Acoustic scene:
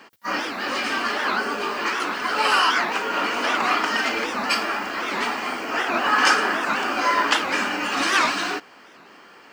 restaurant